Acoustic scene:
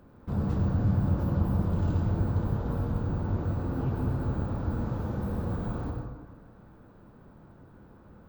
bus